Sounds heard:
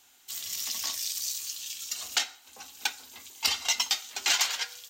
cutlery dishes, running water